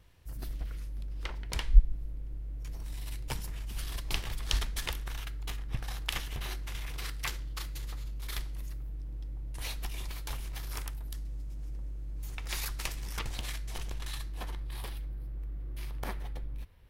Paper cutting
Paper being cut by scissors in an office.